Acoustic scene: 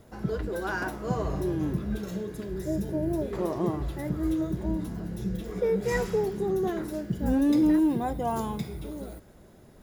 restaurant